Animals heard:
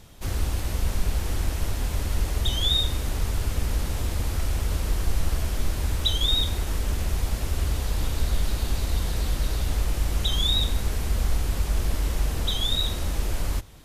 Ovenbird, Yellow-bellied Flycatcher